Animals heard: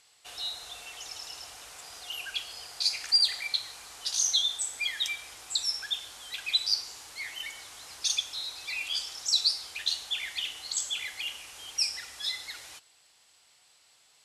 Eastern Towhee, Gray Catbird